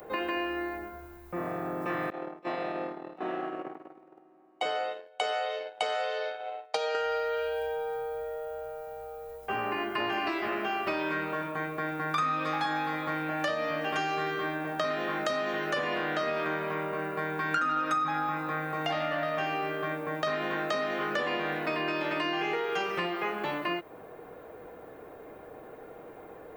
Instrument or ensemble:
solo piano